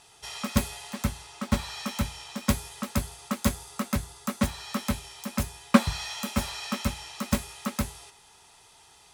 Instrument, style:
drum kit, rock